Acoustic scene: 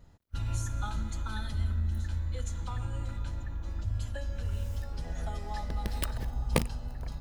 car